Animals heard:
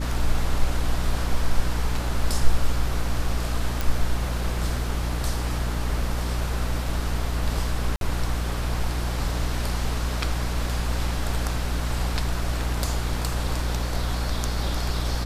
Ovenbird